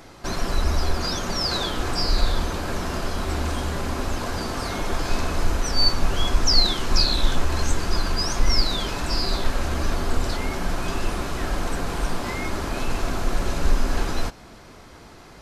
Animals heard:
Rufous-collared Sparrow, Yellow-backed Oriole